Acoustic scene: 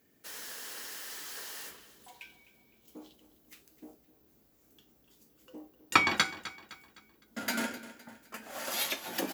kitchen